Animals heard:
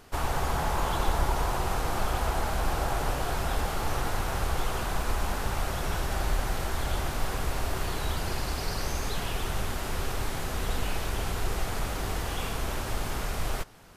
Black-throated Blue Warbler, Red-eyed Vireo